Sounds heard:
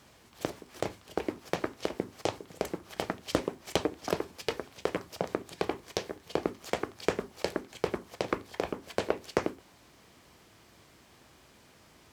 run